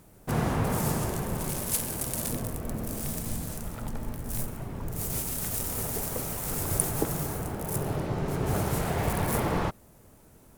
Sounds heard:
ocean, water